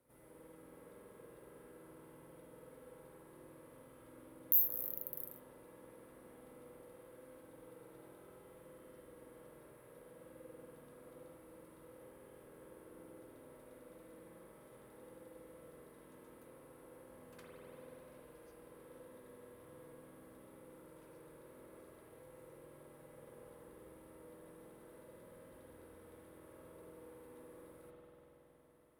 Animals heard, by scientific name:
Isophya longicaudata